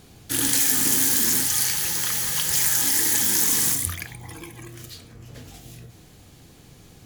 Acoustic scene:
restroom